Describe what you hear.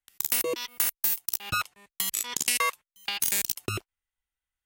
BuzzBleeps 125bpm04 LoopCache AbstractPercussion
Abstract Percussion Loop made from field recorded found sounds